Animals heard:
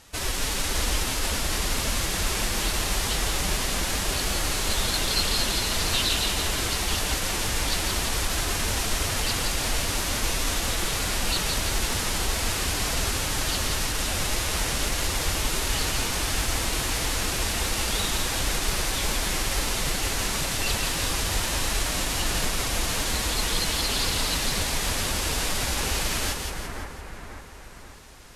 Eurasian Skylark, Hawaii Amakihi, House Finch